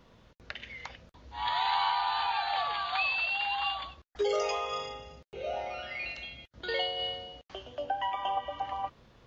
Various sound effects from children's toys edited together. All are on a low quality speaker, but are usually unique. All spoken word sounds as well as specific things like laughs or animal sounds are in different sounds. They range from real sounds like cowbells and car horns to blings and ascending synth sounding noises for a correct answer. (some tags describe one or two sounds in a long list, so listen to all of them if you're looking for something specific)